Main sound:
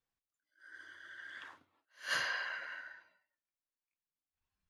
sigh